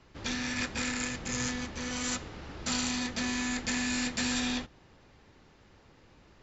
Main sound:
slide rail